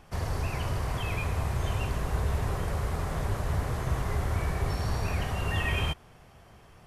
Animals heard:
American Robin, Wood Thrush